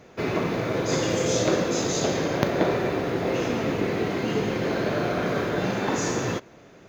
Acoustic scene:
subway station